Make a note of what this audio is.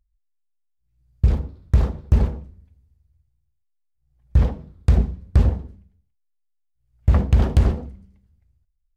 door wood bang on aggressively various